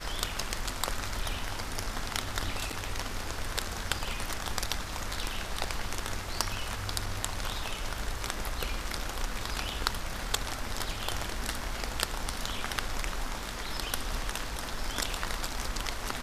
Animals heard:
Red-eyed Vireo